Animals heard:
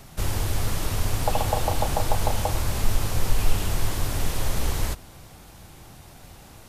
Red-eyed Vireo, Yellow-bellied Sapsucker